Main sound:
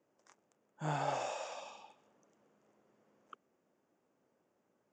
sigh